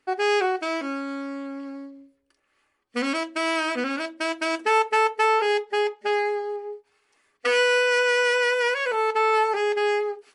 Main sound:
saxophone